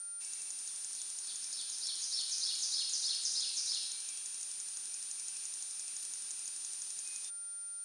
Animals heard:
Ovenbird, Wood Thrush